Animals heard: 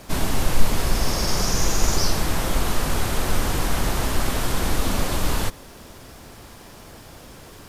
Northern Parula